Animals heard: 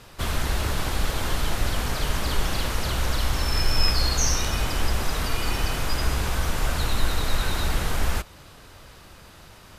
Black-throated Green Warbler, Ovenbird, Red-breasted Nuthatch, Winter Wren